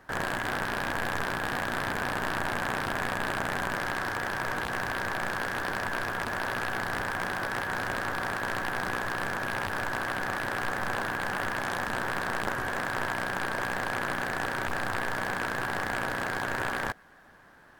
Normalized noisy PC output